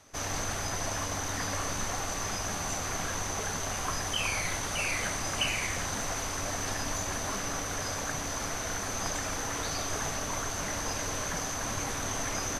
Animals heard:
Boat-billed Flycatcher